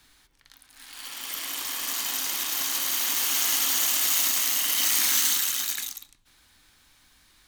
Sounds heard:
rattle (instrument), percussion, musical instrument, music